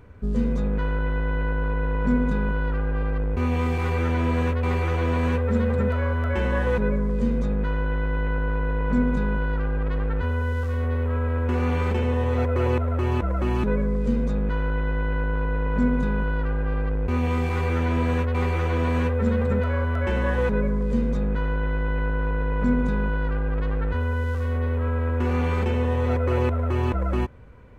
Many different samples, cut, sliced and mixed together
clarinette, guitare